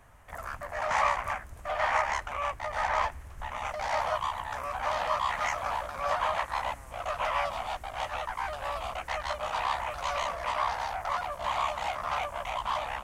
flamants pilou
In the south of France near "Villeneuve les maguelones ". i walked thru wet land to record a group of Flamingo . From 0 to 1"30 i walked . At 1"45 the flamingo began their discussion.
Recorded with nagraIVs and a pair of beyerMC930 in Ortf configuration
bird, field, flamingo, land, oiseaux, pink, recording, walk, wet